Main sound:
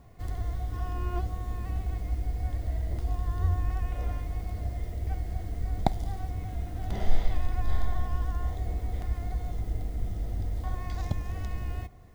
mosquito